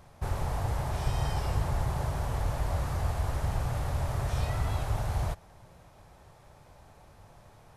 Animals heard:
Gray Catbird